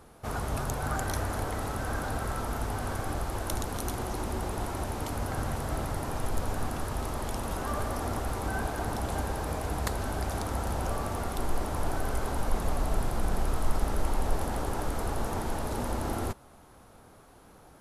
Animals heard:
Canada Goose